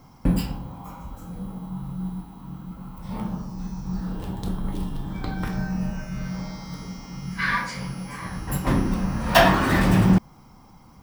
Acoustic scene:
elevator